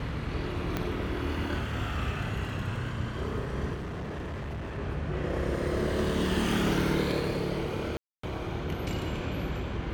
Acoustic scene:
residential area